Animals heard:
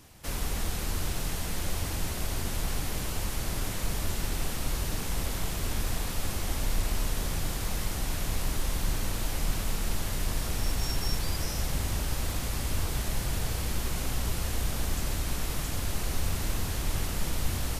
Black-throated Green Warbler